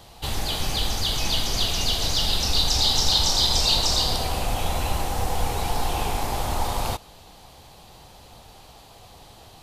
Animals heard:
American Robin, Ovenbird, Red-eyed Vireo